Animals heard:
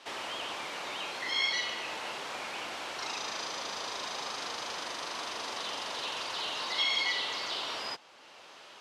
Blue Jay, Ovenbird, Red Squirrel, Scarlet Tanager, White-throated Sparrow